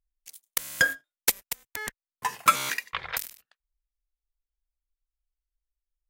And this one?
BuzzyPercussion 127bpm03 LoopCache AbstractPercussion
Abstract Percussion Loop made from field recorded found sounds
Abstract, Loop, Percussion